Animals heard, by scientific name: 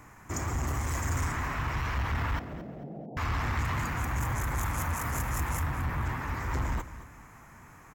Pseudochorthippus parallelus